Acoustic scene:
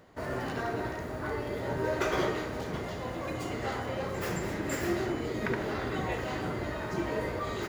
cafe